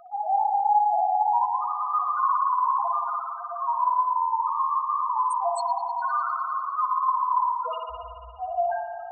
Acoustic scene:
restroom